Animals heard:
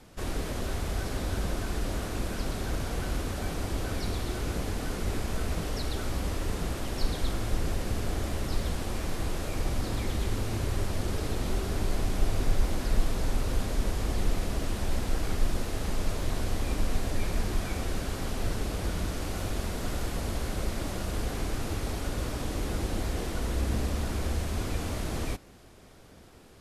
American Crow, American Goldfinch, Northern Cardinal